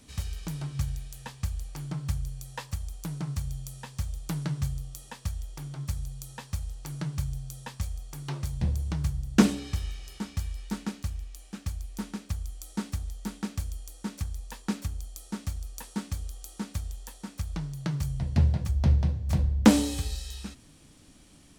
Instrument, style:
drum kit, afrobeat